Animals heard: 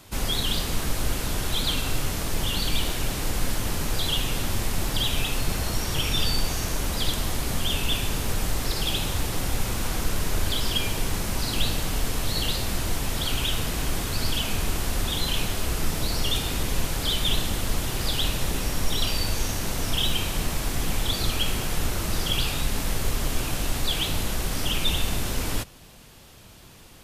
Black-throated Green Warbler, Red-eyed Vireo